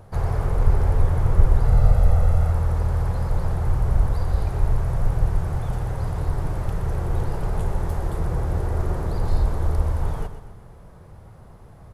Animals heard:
Eastern Phoebe